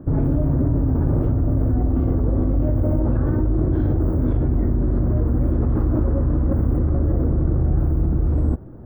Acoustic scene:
bus